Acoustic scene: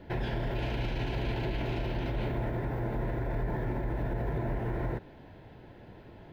elevator